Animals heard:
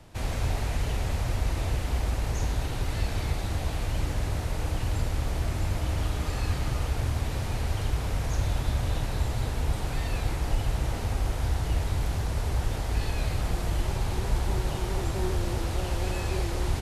Black-capped Chickadee, Gray Catbird, Red-eyed Vireo